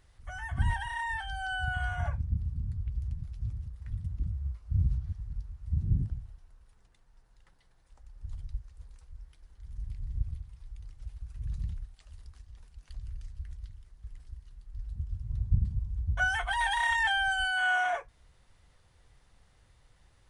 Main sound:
rooster crow